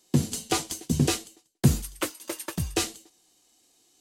Old skool jungle break.